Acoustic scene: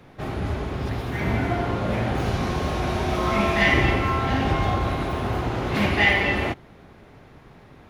subway station